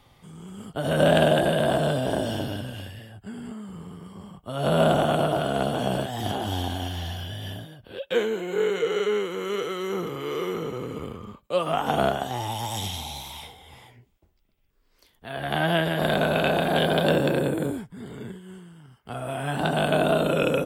Single groaning zombie. Syncs at 08.24.14.